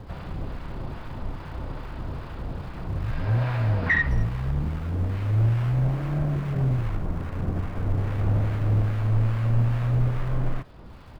peugot 206 car interior open window accelerating aggressively and driving hastefully
Recorded with a Sony PCM-D50 from the inside of a peugot 206 on a dry sunny day with open window.
Waiting at traffic light, then driver hits the gas the tires squeak and some other cars passing by.
squeaky, open, 206, tire, squeak, aggressively, peugot, accelerating, window, interior, tires, car